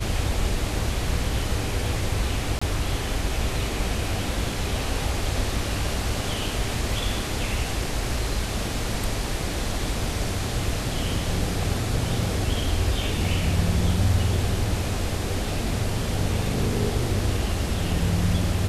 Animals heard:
Scarlet Tanager